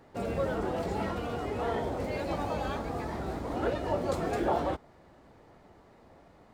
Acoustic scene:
crowded indoor